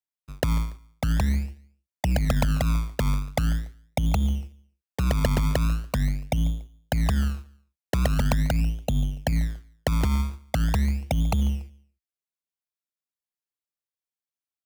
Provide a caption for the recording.
U Got Style Huh.
A New Style of bass